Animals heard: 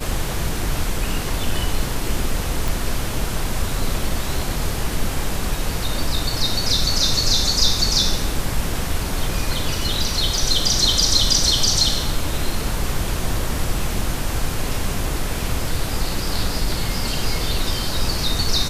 Eastern Wood pewee, Hermit Thrush, Ovenbird, Swainson's Thrush